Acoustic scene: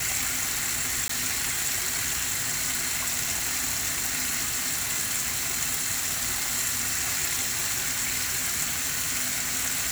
kitchen